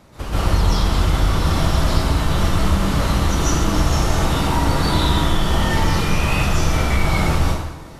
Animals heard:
Streak-headed Woodcreeper